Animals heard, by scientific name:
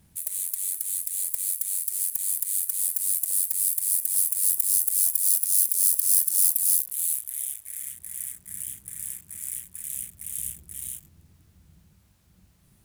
Chorthippus mollis